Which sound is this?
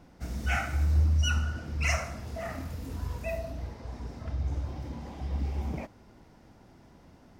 VIIIagosto/h24 fermata bus - by Jiang Guoyin, Chen Limu
Progetto di rivisitazione di Piazza VIII Agosto a Bologna realizzata dal gruppo di studio dell'Accademia delle Belle Arti corso "progetto di interventi urbani e territoriali" del prof. Gino Gianuizzi con la collaborazione di Ilaria Mancino per l'analisi e elaborazione del paesaggio sonoro.
Questa registrazione è stata fatta venerdì di Maggio alla fermata dei bus da Jiang Guoyin e Chen Limu
ambience, Bologna, field-recording, h24, outdoor, people, soundscape, VIIIagosto